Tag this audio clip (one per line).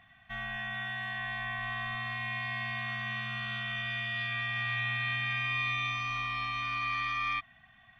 psychotherapy
relaxation